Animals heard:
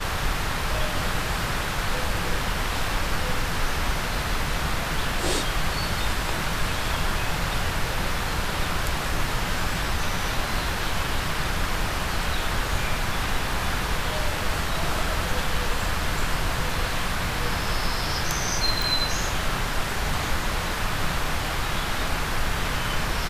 Black-throated Green Warbler, Hermit Thrush